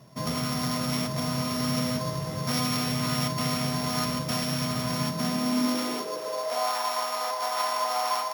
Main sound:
slide rail